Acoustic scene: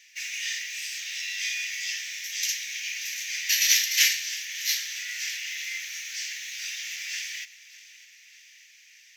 crowded indoor